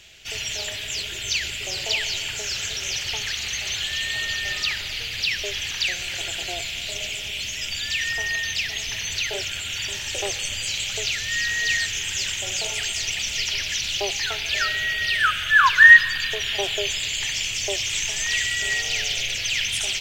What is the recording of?
Stereo Mic Experiment #3
This is a little experiment. I had two stereo mics recording into two separate recorders. A rode NT4 into a Zoom 4 and an MS set up using a Sennheiser 416 paired with a MKH-30 staight into the Zoom H4n. The Rode NT4 was positioned by the lake, surrounded by wonderful frog sounds, the MS was 80 metres away from the lake. I rolled on both recorders and made a sync point with a loud clap near the Rode mic.
Using Reaper, i synced the two tracks, then did a very long cross fade (almost the duration of the track i.e. two minutes, twenty seconds.) In this piece the sound perspective travels from the distant mic to the lakeside mic. The idea being that i would create the sound illusion of moving closer to the lake.